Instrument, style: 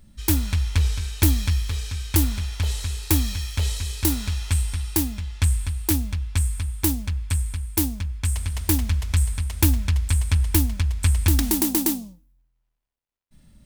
drum kit, rock